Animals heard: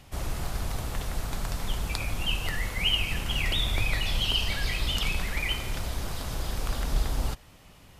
Ovenbird, Rose-breasted Grosbeak